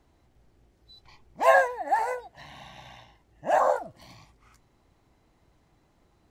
Old beagle mutt barking and whining
beagle, dog, bark